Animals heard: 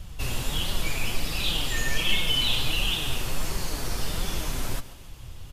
Black-capped Chickadee, Hermit Thrush, Red-eyed Vireo, Scarlet Tanager